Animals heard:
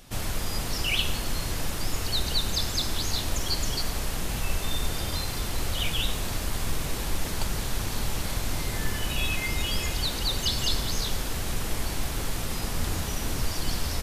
Hermit Thrush, Indigo Bunting, Red-eyed Vireo